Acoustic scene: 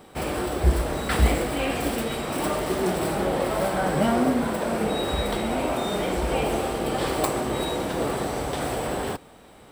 subway station